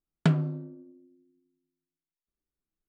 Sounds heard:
snare drum, drum, percussion, musical instrument, music